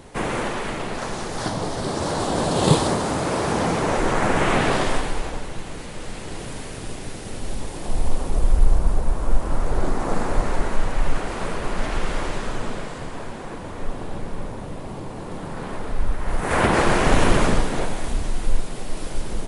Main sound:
waves